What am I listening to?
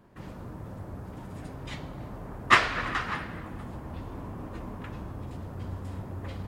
throwing stuff
Some construction workers throwing wood and other items around while raking and shoveling go on.
shovel, rake